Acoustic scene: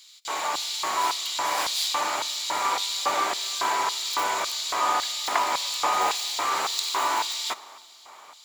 cafe